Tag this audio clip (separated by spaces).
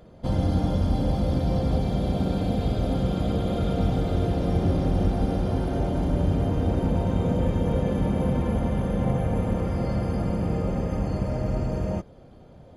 pad dreamy drone soundscape ambient multisample evolving artificial smooth divine